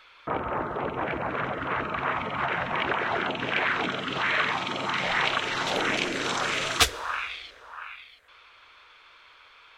I added a wobbly LFO to it.